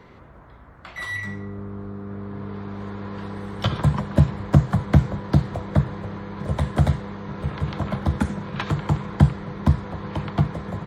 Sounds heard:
keyboard typing, microwave